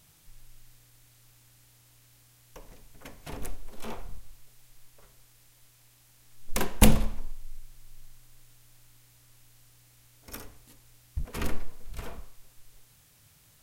Various takes of opening and closing a large wooden door. It is rather and hard to slam. It rattles.